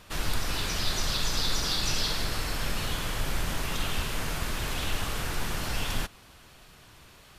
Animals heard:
Ovenbird, Pine Warbler, Red-eyed Vireo